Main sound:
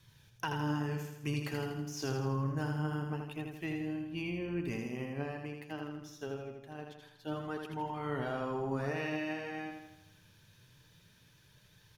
sigh